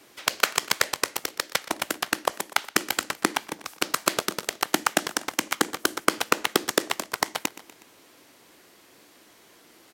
Cartoon Running Footsteps
Footsteps of a running cartoon character. Extremely basic attempt by just clapping with my hands on my legs.
footsteps, foley, running, clap, cartoon